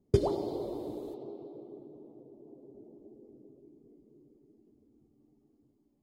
Tunnel Drip Hit
Low pitched drip recorded with binaural mics processed through a convolution reverb loaded with transaurally decoded binaural impulse made in a railway tunnel
drip, reverb